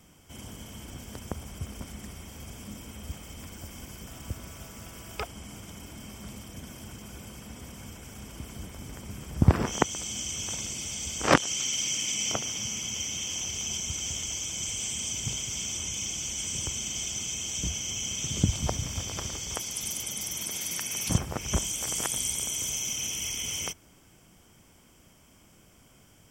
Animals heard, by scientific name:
Orchelimum silvaticum